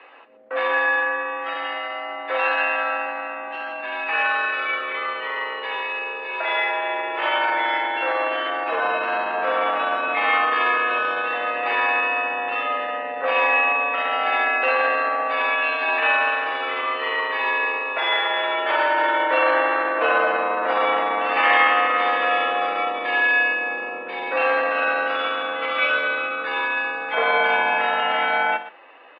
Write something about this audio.
Carillon Gorinchem The Netherlands